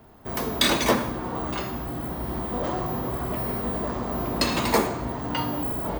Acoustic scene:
cafe